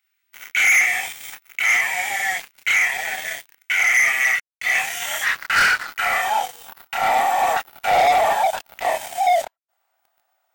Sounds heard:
dog, domestic animals and pets, animal